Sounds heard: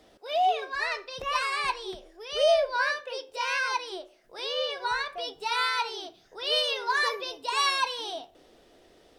singing, human voice